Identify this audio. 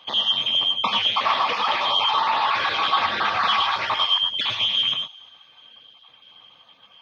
pin distotedloop4m
abstract, distorted, glitch, noise, processed